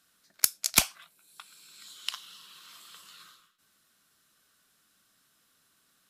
Clean recordings of opening cans of Coke recorded with a 5th-gen iPod touch.